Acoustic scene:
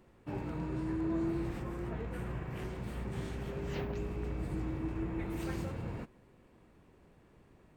subway